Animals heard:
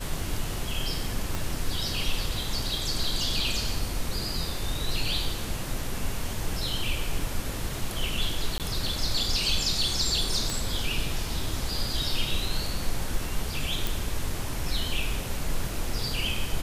Blackburnian Warbler, Eastern Wood pewee, Ovenbird, Red-eyed Vireo